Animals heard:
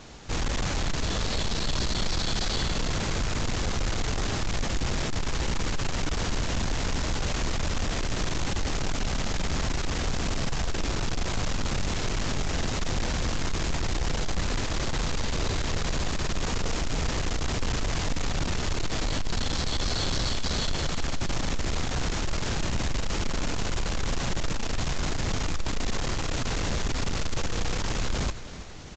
Ovenbird